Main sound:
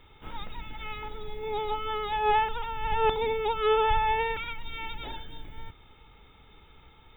mosquito